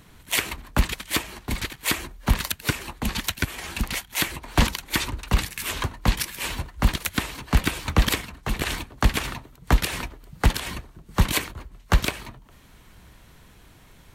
Slamming noise
Another sound accomplished downstairs at the bookstore called Nerman's Books and Collectibles on Osborne Street.
I used the fridge door to open and close to record 19 seconds of sound, however, the suction of the sound of the gasket of that refrigerator is heard in this audio to note - listen carefully!
bam, bang, slam, thud